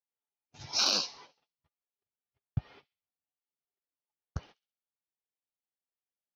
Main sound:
sniff